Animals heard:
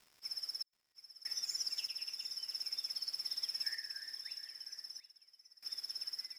African Bare-eyed Thrush, Slate-colored Boubou